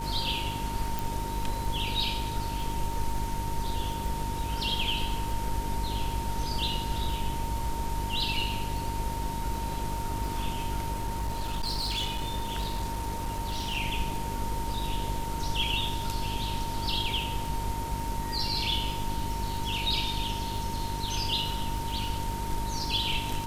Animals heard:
Eastern Wood pewee, Ovenbird, Red-eyed Vireo, Wood Thrush